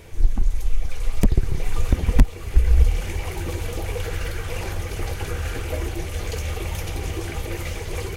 Sounds inside manhole cover
The sounds inside a manhole cover from Üsküdar İstanbul